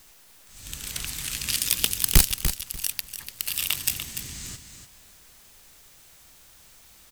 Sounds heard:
crack, wood